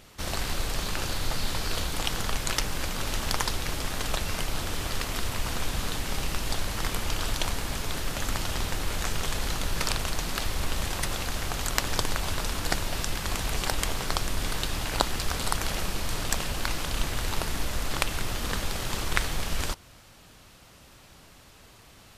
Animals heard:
Ovenbird